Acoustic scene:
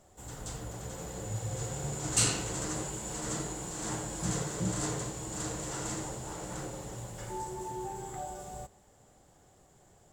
elevator